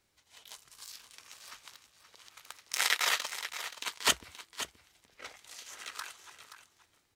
Pulling apart and handling a piece of Velcro. Mono recording from shotgun mic and solid state recorder.